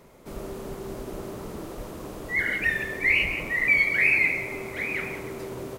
Blackbird Sweden long
A blackbird singing at night. Long version. Recorded in Sweden during springtime.
bird, birds, blackbird, koltrast, night, singing, song, Sweden